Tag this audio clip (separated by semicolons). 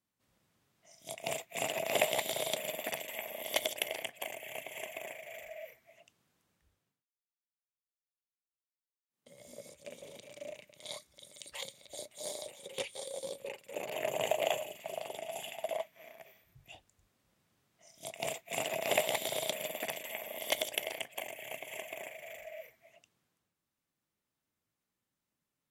horror; voice; Zombie